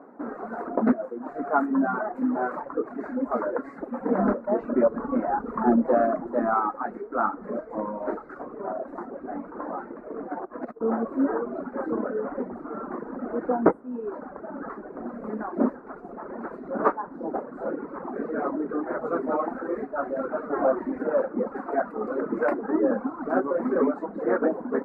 Sloane Square - Peter Jones Dept store